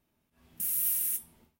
foley for my final assignment, vapor-esque noises
vapor, mechanic